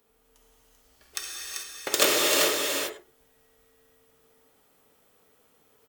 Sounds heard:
telephone, alarm